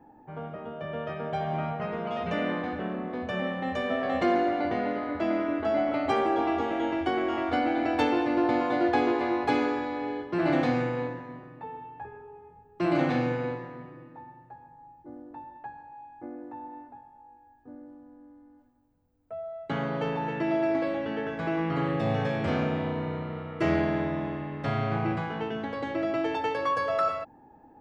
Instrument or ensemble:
solo piano